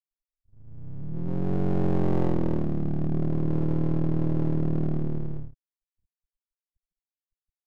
SM58 MOUTH BASS 2
Nice Tone Testing My New Mic.